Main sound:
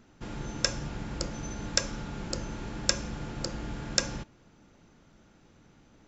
valve